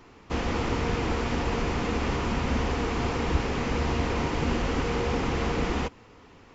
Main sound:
fan